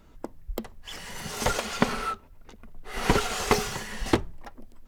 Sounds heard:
drawer open or close, domestic sounds and home sounds